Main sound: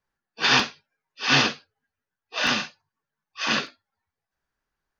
sniff